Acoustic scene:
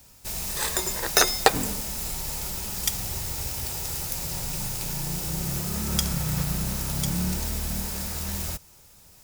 restaurant